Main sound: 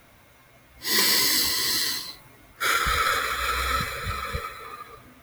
sigh